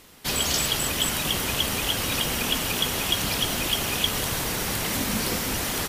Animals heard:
Yellow-breasted Apalis